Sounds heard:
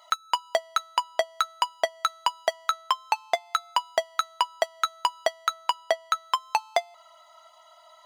ringtone, telephone, alarm